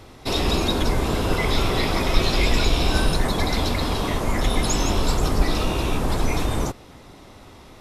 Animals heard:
Common Grackle, Red-winged Blackbird